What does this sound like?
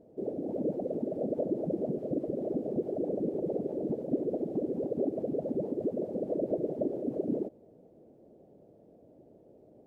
This is not a recording of bubbles -- it is a synthetic loop that only sounds something like bubbles. Created in cool edit pro.